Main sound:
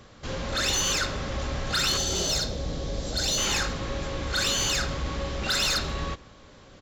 slide rail